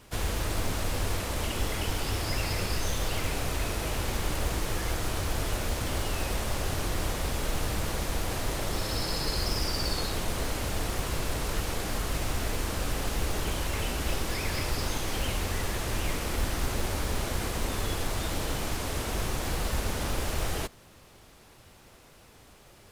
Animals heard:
Black-headed Grosbeak, Hermit Warbler, Orange-crowned Warbler